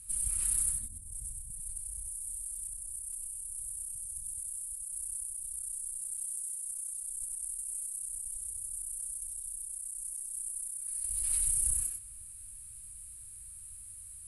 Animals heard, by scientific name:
Okanagana canescens